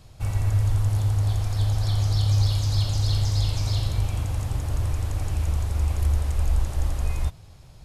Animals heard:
Ovenbird, Wood Thrush